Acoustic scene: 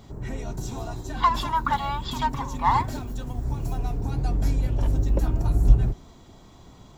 car